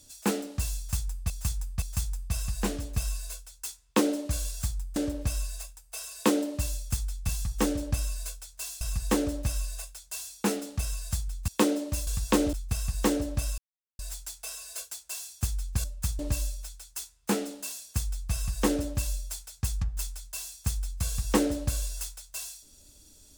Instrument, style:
drum kit, hiphop